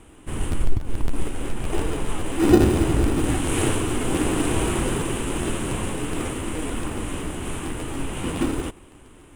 Thunder Hole is the place in Acadia National Park to experience the thunder of the sea against the rocky shores of Maine. Thunder Hole is a small inlet, naturally carved out of the rocks, where the waves roll into. At the end of this inlet, down low, is a small cavern where, when the rush of the wave arrives, air and water is forced out like a clap of distant thunder. Water may spout as high as 40 feet with a thunderous roar. Hence the name: Thunder Hole.
Mount-Desert-Island, Maine